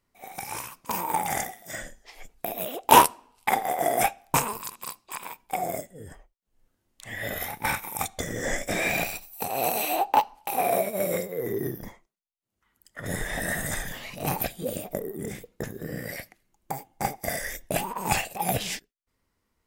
Zombie noises made without post processing. Multiple variations available.